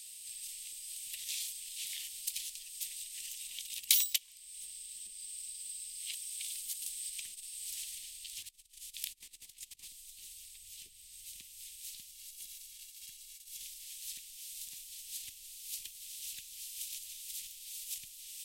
Gate to outdoor horse pen opens, footsteps, gate closes. Footsteps on grass and gravel